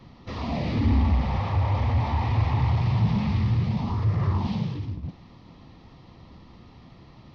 FTZ GC 121 SSFullTurbo
Sounds of bigger and smaller spaceships and other sounds very common in airless Space.
How I made them:
Rubbing different things on different surfaces in front of 2 x AKG S1000, then processing them with the free Kjearhus plugins and some guitaramp simulators.
Phaser, Warp